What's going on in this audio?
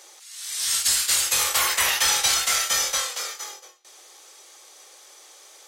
Reverse Transform FX
space, sweep, Transformers